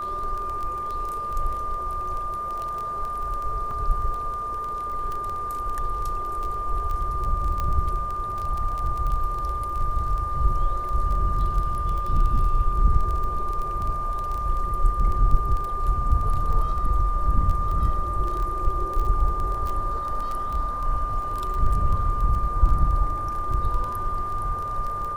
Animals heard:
Canada Goose, Northern Cardinal, Red-winged Blackbird